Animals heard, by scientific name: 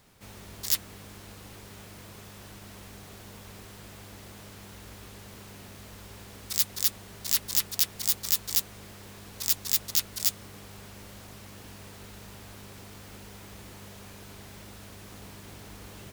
Tessellana lagrecai